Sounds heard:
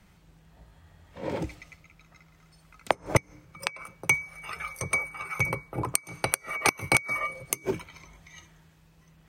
cutlery dishes, wardrobe drawer open close